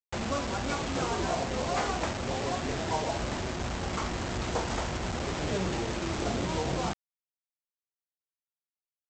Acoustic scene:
restaurant